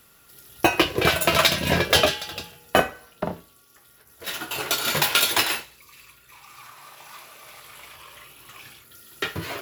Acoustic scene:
kitchen